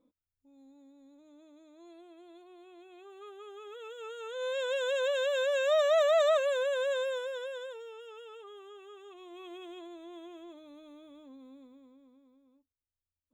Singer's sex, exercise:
female, scales